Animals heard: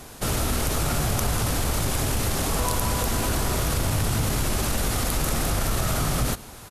Canada Goose